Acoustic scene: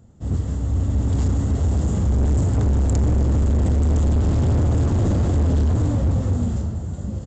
bus